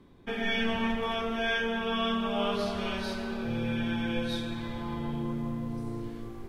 H1 zoom - echoy singing in a church
singing, field-recording, bg, atmosphere, h1, ambience, church, echo, ambient, background, zoom, h1zoom, soundscape